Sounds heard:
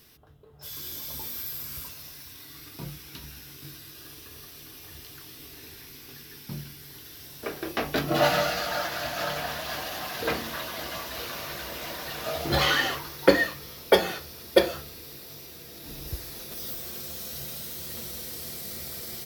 running water, toilet flushing